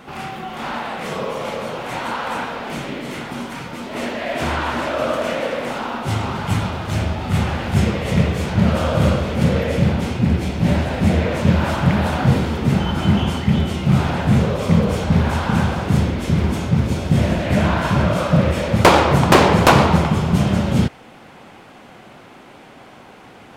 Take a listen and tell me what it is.
Explosions, football's chants in street celebration (in the Boca Juniors fan national day) (12-12-2012)
Street celebration for the Boca Juniors fans' national day (First celebration in December 12, 2012), in the center of Mendoza, Argentina. Explosions, football's chants, etc.
Festejo callejero por en día nacional del hincha de Boca Juniors (primera celebración 12-12-2012), en el centro de Mendoza, Argentina. Explosiones, cánticos de fútbol, etc.
soundscape, explosions, fuegos, ambient, cars, people, Boca, traffic, artificiales, horns, futbol, city, fireworks, crowd, soccer, field-recording, Celebration, street, ambience, noise